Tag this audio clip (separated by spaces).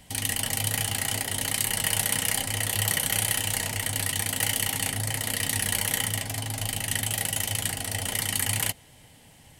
tac time clatter ticks tic-tac tick ticking tic Toaster tostapane ticchettio clock